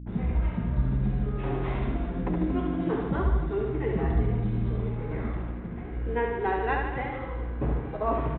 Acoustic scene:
restaurant